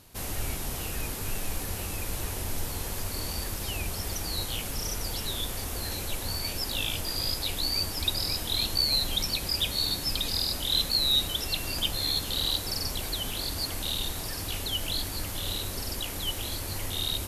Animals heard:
Eurasian Skylark, Red-billed Leiothrix